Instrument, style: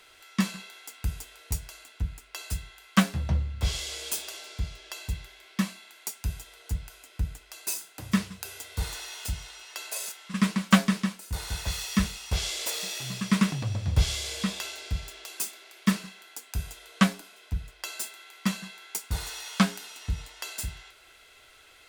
drum kit, rock